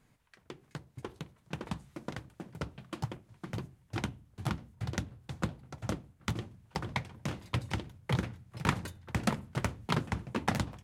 Ecole Olivier Métra, Paris. Field recordings made within the school grounds.